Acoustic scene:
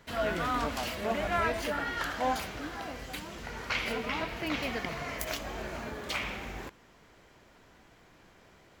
crowded indoor